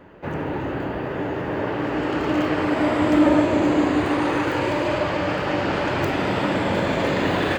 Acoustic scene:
street